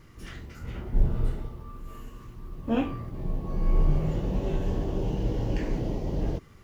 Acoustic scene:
elevator